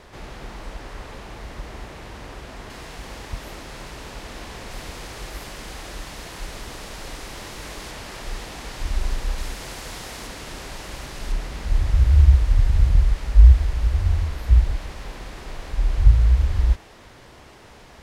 breeze tree
wind tree leaves garden contryside